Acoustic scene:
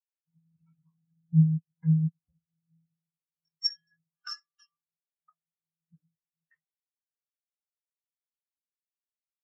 restroom